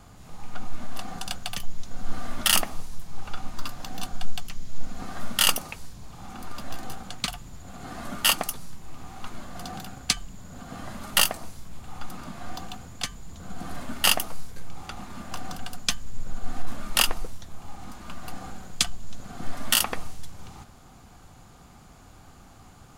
Rowing Machine With Hawk
From a session on the rowing machine outside with a Hawk in the backround.